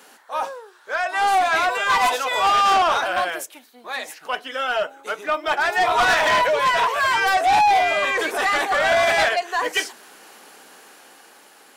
Interior vocal (French) ambiences: crowd cheering at a sporting event
crowd, vocal-ambiences, sports, interior, localization-assets